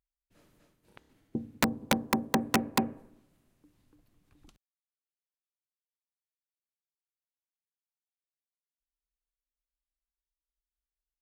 The sound of a steady knock on a glass pane. It was recorded with Zoom H4n's stereo microphone.
window, glass, knocking